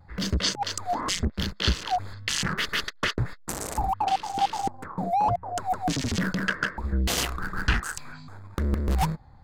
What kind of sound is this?
One in a series of 4-bar 100 BPM glitchy drum loops. Created with some old drum machine sounds and some Audio Damage effects.
digital, 4-bar, 100-bpm, sound-design, glitch, loop, beat, bass, snare, drum